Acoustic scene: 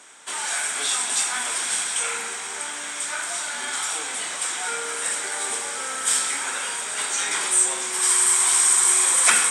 cafe